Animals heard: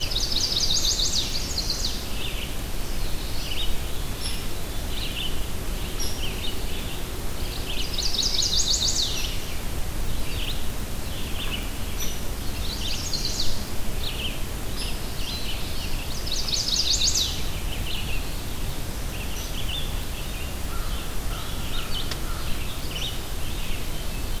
American Crow, Chestnut-sided Warbler, Hairy Woodpecker, Red-eyed Vireo